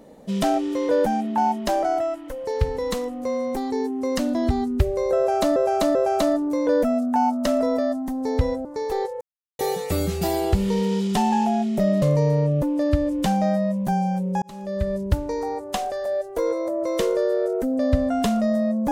This is a 40-second loop for simple games, created in GarageBand.
digital, game, loop